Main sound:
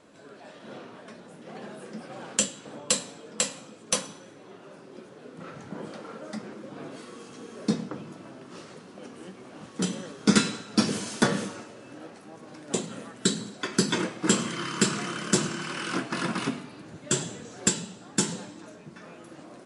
jackhammer